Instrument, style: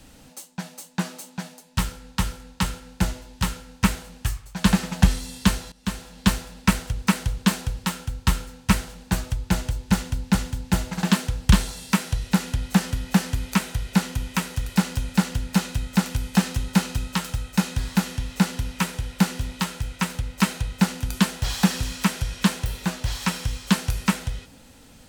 drum kit, soul